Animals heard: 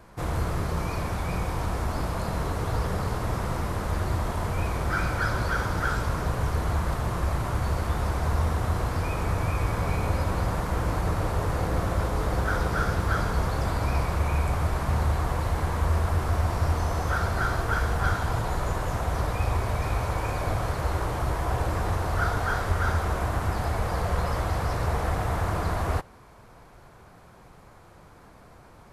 American Crow, Tufted Titmouse